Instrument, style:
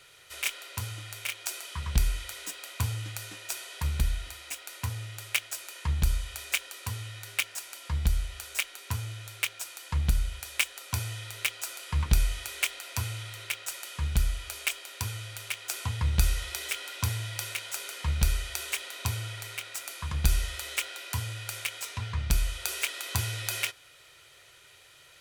drum kit, latin